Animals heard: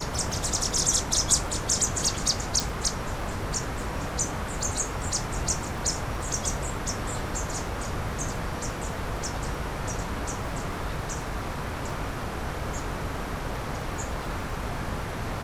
unidentified bird